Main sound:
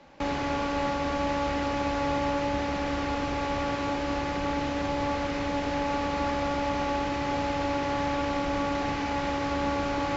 fan